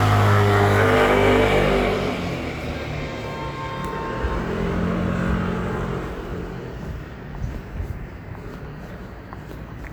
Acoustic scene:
street